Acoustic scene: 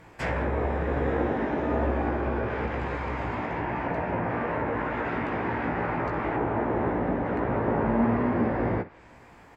street